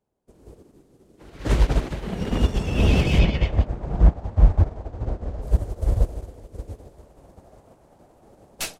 Thunder, Glass Smash, Storm Sounds
This is a thunder storm I made for the show I was in. It took me ages to make it.